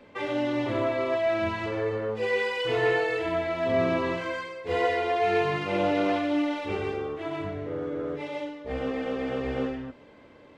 This is one of the musical motifs that I composed on the theme of fairy tales of the Magic Land. This is just a musical score, I used the standard MuseScore3 soundbank to play notes. If you are interested, in my free time I can work on a complete music track, independent projects are welcome. To do this, just send me a message.